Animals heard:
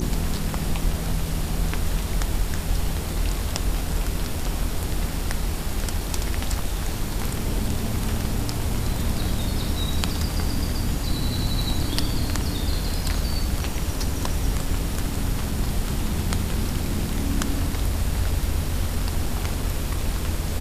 Winter Wren